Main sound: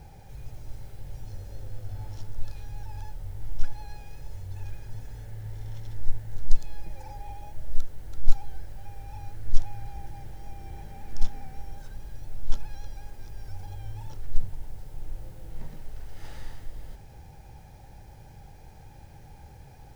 mosquito